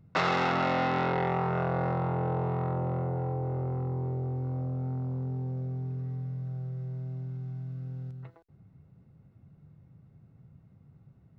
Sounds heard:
guitar, plucked string instrument, musical instrument, music